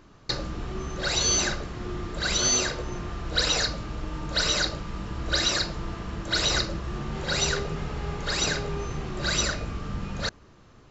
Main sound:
slide rail